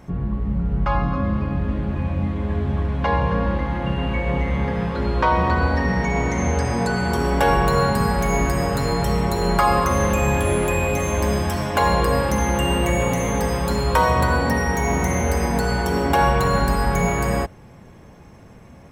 A polychord phase created in Bitwig using third party effects and plugins